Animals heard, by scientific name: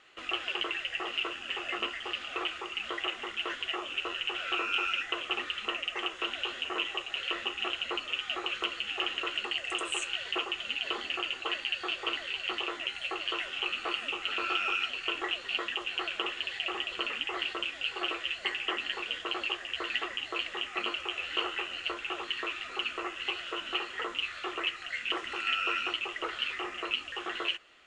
Boana faber, Dendropsophus nahdereri, Elachistocleis bicolor, Physalaemus cuvieri, Scinax perereca, Sphaenorhynchus surdus